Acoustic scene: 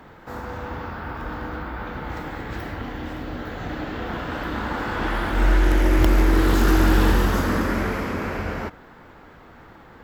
residential area